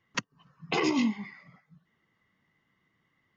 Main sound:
throat clearing